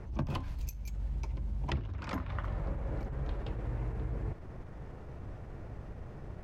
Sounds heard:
door open close, keychain